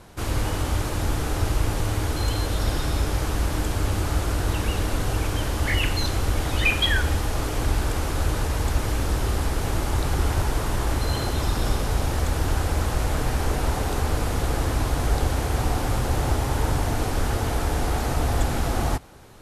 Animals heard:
Eastern Towhee, Gray Catbird, Red-eyed Vireo